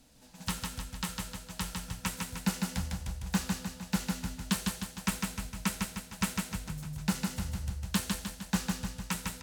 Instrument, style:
drum kit, neworleans